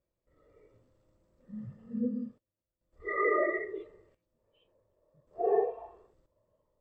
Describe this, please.
Creepy Breath2
Breath, Breath2, Creepy, CreepyBreath, CreepyBreath2, fivenightsatfreddy, fivenightsatfreddys, fnaf4, fnaffangame, survivewithspringtrap